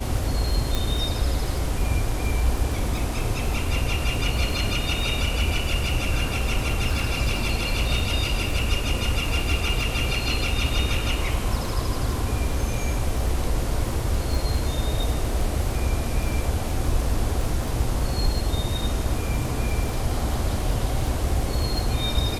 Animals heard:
Black-capped Chickadee, Northern Flicker, Tufted Titmouse